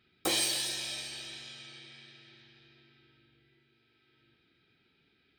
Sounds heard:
crash cymbal, cymbal, percussion, musical instrument, music